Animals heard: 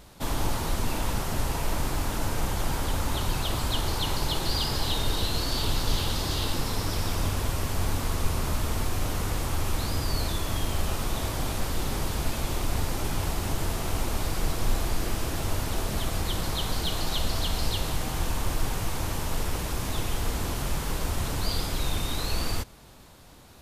Black-throated Blue Warbler, Eastern Wood pewee, Ovenbird